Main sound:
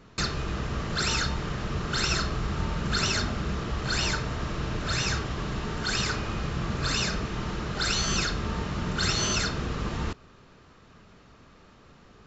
slide rail